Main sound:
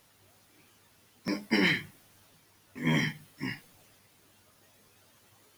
throat clearing